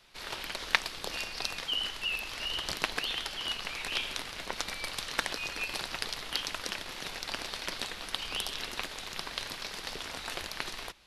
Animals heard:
Apapane, Iiwi, Red-billed Leiothrix